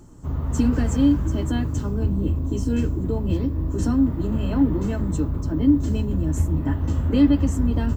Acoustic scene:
car